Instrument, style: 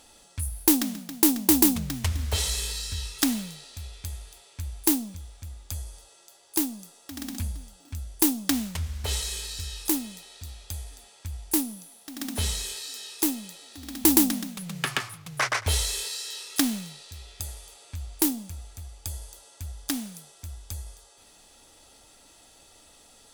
drum kit, blues